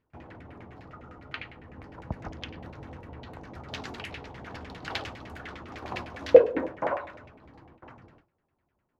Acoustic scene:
restroom